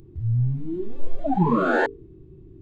Various samples morphed with FL Studio's granulizer.